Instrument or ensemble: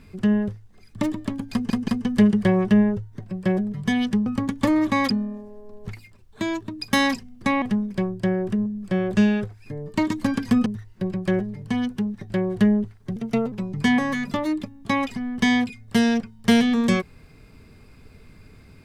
acoustic guitar